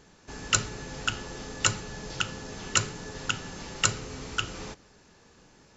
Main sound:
valve